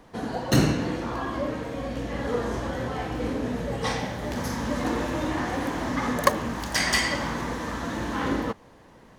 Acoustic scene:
cafe